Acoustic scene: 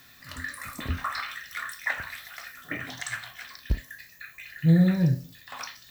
restroom